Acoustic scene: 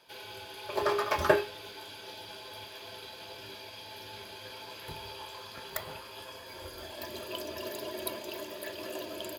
restroom